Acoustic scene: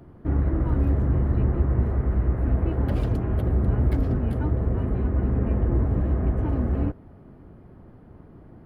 car